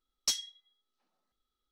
Sword Clash (53)
This sound was recorded with an iPod touch (5th gen)
The sound you hear is actually just a couple of large kitchen spatulas clashing together
clang, clanging, clank, clash, clashing, ding, hit, impact, iPod, knife, metal, metallic, metal-on-metal, ping, ring, ringing, slash, slashing, stainless, steel, strike, struck, sword, swords, ting